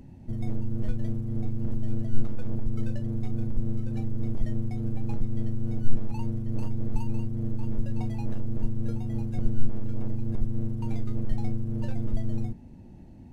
virtual serverroom
Made from three different synth software recordings. Joined and edited in audacity.
linux, software, synth